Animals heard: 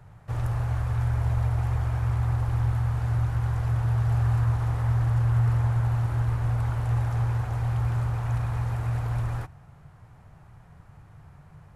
Northern Cardinal